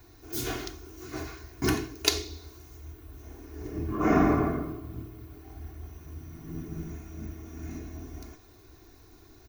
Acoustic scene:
elevator